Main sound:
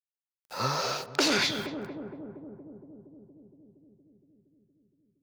sneeze